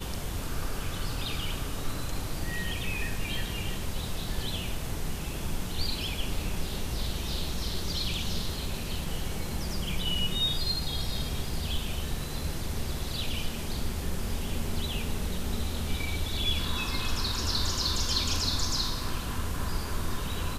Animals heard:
Eastern Wood pewee, Hermit Thrush, Ovenbird, Red-eyed Vireo, Yellow-bellied Sapsucker